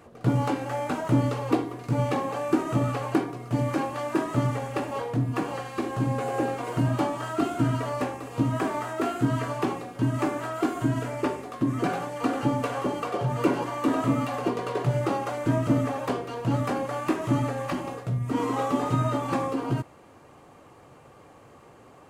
Gamalat Shiha Show
2014/11/18 - Cairo, Egypt
Egyptian Center for Culture and Art : Makan
Introduction to the show.
Applause.
ORTF Couple
Music, Egypt, Cairo, Cultural-Center, Egyptian-music, Show